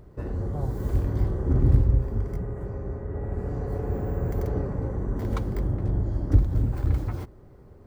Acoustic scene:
car